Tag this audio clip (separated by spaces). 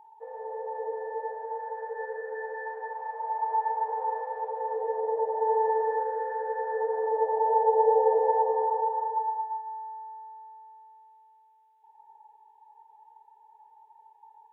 drone omenous